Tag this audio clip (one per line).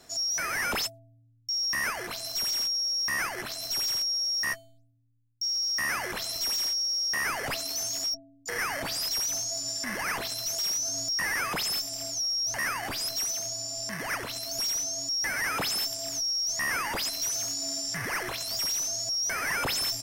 metalic
noise
synth